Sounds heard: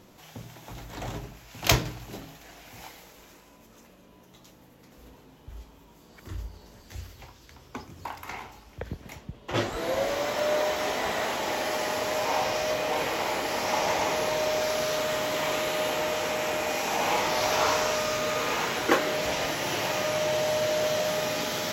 footsteps, vacuum cleaner, window open close